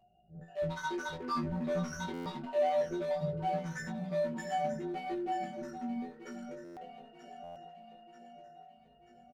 Retro Melodic Tune 25 Sound
Robotic retro tune.
Thank you for the effort.